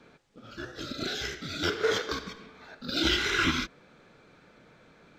monster sound
This is a (maybe scary) Sound of a (maybe scary) Monster.Have fun with this.
By the way: from now every week a new Sound comes out!
Laugh, Scary, Alien, Horror, Drone, Spooky, Scream, Original, Dark, Creepy, Evil, Halloween, Sound, Monster